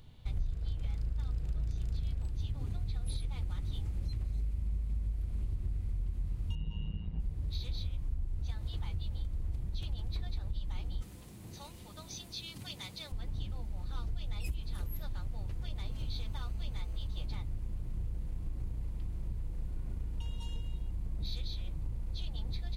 This was recorded during a taxi ride on a rainy morning in suburban Shanghai. The sound of the car's acceleration and braking, hitting bumps in the road and turning can all be made out as well as the electronic announcement from the taxi's meter. Some traffic sounds outside the closed windows can also be heard.